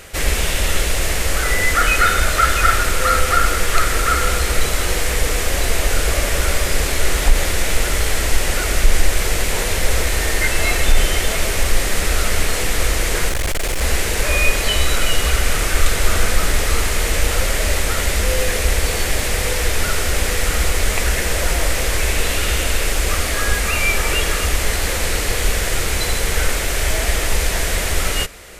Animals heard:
American Crow, Hermit Thrush, Red-winged Blackbird